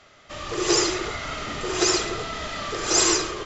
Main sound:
slide rail